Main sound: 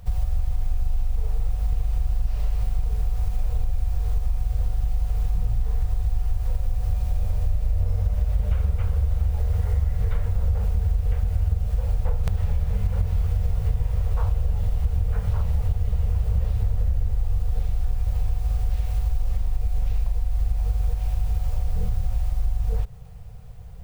mosquito